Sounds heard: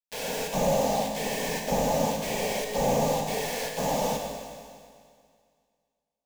breathing, respiratory sounds